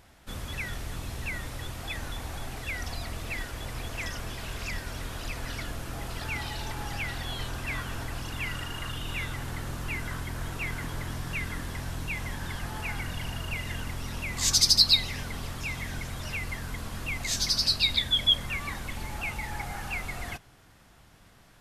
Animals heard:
Brubru, Nubian Woodpecker, Red-and-yellow Barbet, Red-backed Scrub-Robin